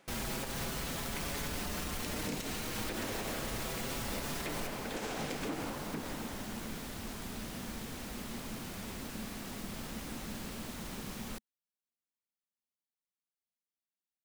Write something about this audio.
20150712 underground.parking
Steps approaching a car in an almost empty underground parking, a door is open, then closed. Shure WL183 into Fel preamp, PCM M10 recorder
automobile, driving, echo, field-recording, parking, steps, underground, walking